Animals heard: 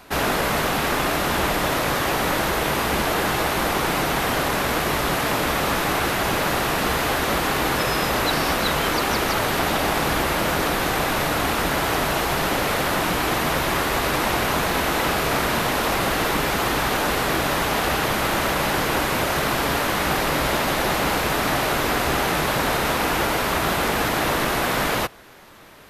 American Pipit, White-crowned Sparrow